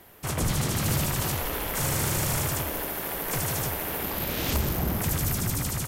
Machine War 2
I’m making soundscapes for fun and just wanna share what i’ve made in my projects. I’m not a professional. Just a dude.
Sounds I used:
80498__ggctuk__exp-obj-large01
77172__defunct3__pulse-laser
130974__duckduckpony__large-low-boom-2
331240__synthy95__plasma-rifle-gun-shots-various
RayGun__newlocknew__robo-gun-sytrus-rsmpl-multiprcsng-serial
TorchWhoosh__kev-durr__fire-torch-whoosh-2-medium-speed
SniperShot__keybal__thermal-sniper-shot-3
Rocks__halleck__dropping-big-heavy-rocks-1
Gravelanche__jorickhoofd__gravelanche-2
345973__doty21__robot-roar-4
178345__erikh2000__stomps-robot-walk
Cassette__harveyjnz__car-cassette-deck-mechanics
Battle, Robots